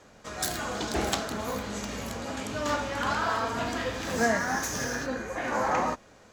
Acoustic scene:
cafe